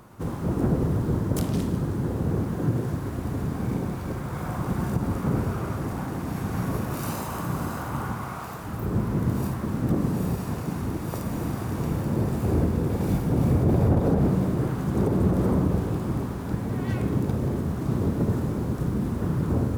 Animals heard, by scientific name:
Chorthippus yersini